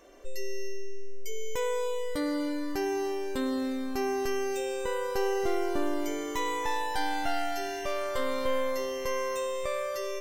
Happy Night (Loop)
Hello Darkness, my old friend.
Short 8-bit music loop made in Bosca Ceoil.
(Edited version of Happy Day to better suit night time)